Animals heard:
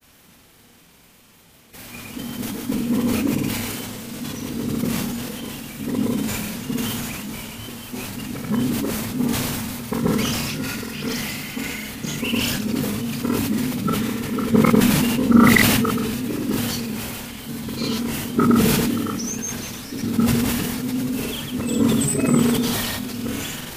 Red-cheeked Cordonbleu